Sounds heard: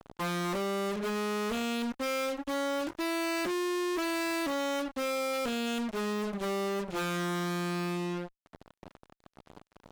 wind instrument and woodwind instrument, musical instrument, music